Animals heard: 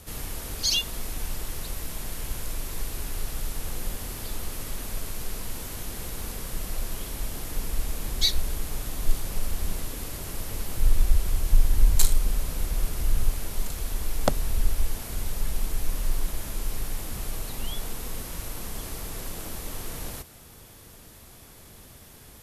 Hawaii Amakihi, House Finch